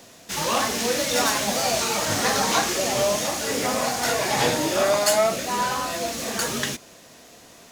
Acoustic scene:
restaurant